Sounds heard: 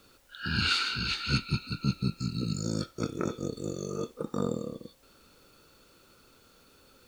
laughter, human voice